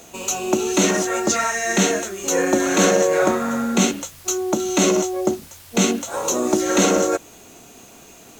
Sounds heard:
human voice